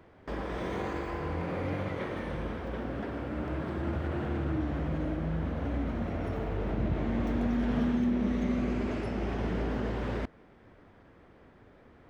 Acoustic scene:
street